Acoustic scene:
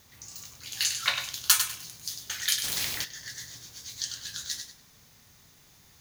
restroom